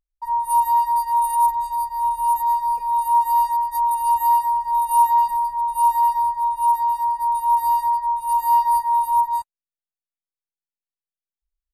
19 Tehoste lasinsoitto8
A clean sound of playing a wine glass
glass, resonance, ringing, wineglass